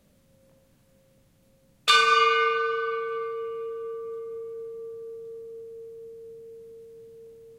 More Bells
Some bells - first played one by one, then some clusters. The bells were part of an art installation from Yougoslavian artist Stipo Pranyko, who was having a retrospective at TEA, in Santa Cruz de Tenerife. This was recorded in the big halls of the museum, that's why there's so much reverb.
Recorded with a Zomm H4 N.